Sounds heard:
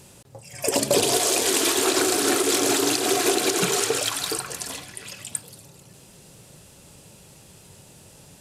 toilet flush, water, domestic sounds and home sounds